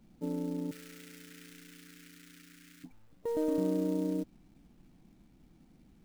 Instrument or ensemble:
electric guitar